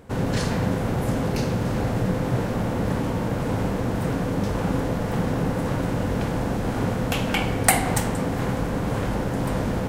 Riga International Airport, departure gate C4 XY 23.02.16
Waiting for a departure at the gate C4 of Riga's International Airport.
Made with Roland R-26's XY mics.
Airport, ambience, Atmosphere, Field-Recording, Latvia, People, Riga